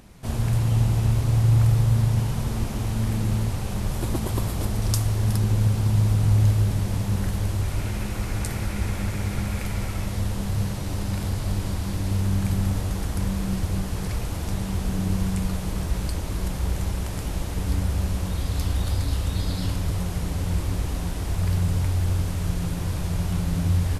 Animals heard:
Common Yellowthroat